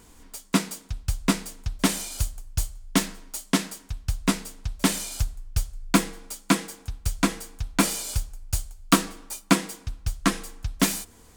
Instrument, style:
drum kit, funk